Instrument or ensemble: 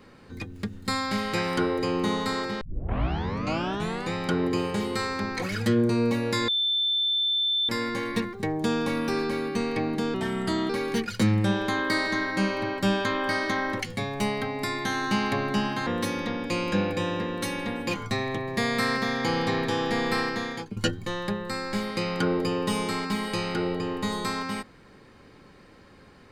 acoustic guitar